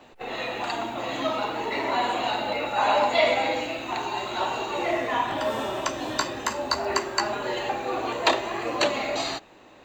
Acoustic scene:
cafe